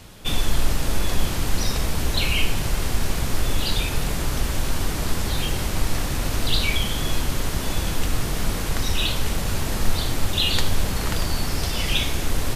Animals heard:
Black-throated Blue Warbler, Blue Jay, Red-eyed Vireo